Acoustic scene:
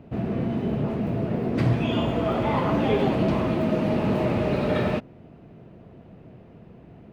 subway station